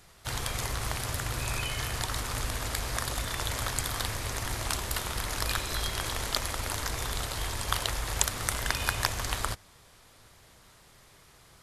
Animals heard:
Black-capped Chickadee, Wood Thrush